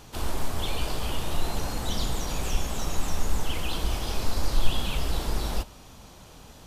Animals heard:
Black-and-white Warbler, Chestnut-sided Warbler, Eastern Wood pewee, Ovenbird, Red-eyed Vireo